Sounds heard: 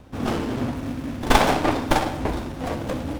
cutlery dishes, microwave